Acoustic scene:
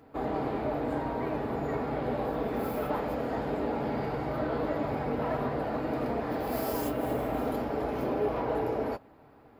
crowded indoor